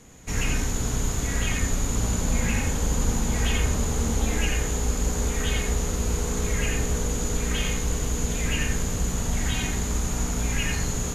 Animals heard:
Long-tailed Manakin